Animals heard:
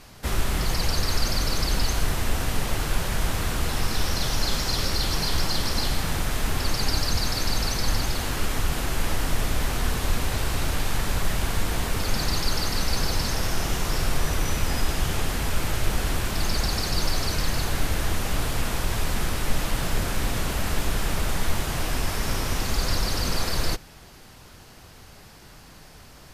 Black-throated Green Warbler, Ovenbird, Swamp Sparrow